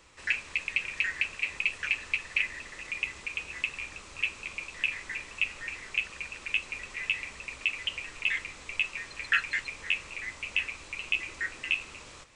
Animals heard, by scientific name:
Boana bischoffi, Sphaenorhynchus surdus